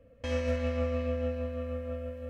Pad couvercle casserole